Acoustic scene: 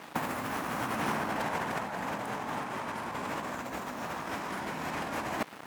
street